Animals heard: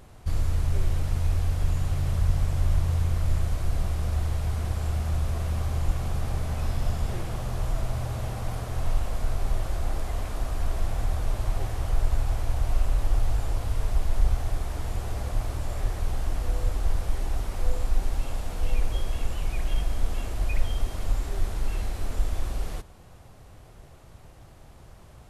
American Robin, Gray Catbird, Mourning Dove